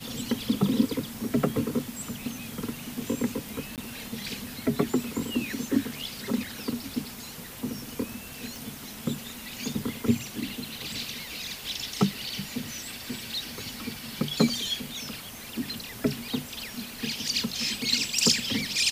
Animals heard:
White-browed Sparrow-Weaver, White-headed Buffalo-Weaver